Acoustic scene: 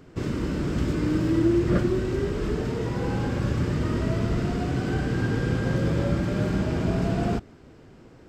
subway